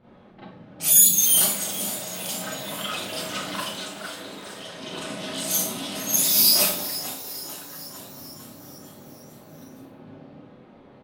squeaky faucet on off
Squeaking knob as turning water on at kitchen sink
squeak, turning, knob, water, wash, running, kitchen, dishes, tap, off, drain, Squeaky, sink, faucet